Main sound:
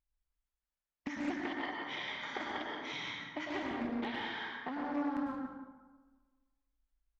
laughter